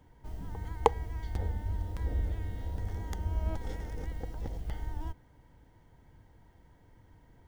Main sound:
mosquito